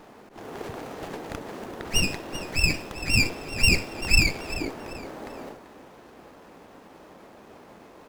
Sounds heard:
bird, wild animals, animal